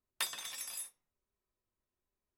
Spoon clattering (3)
A metal spoon being dropped onto my desk. Recorded from about 30cm away. It clatters and vibrates for a bit.
hit, clatter, fall, silverware, spoon